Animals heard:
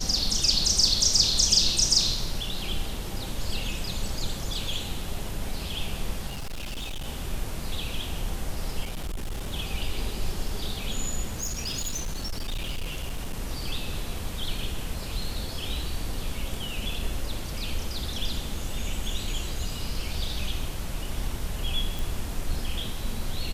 Black-and-white Warbler, Brown Creeper, Eastern Wood pewee, Ovenbird, Red-eyed Vireo, Yellow-rumped Warbler